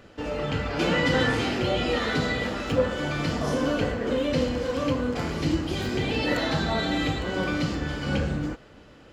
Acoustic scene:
cafe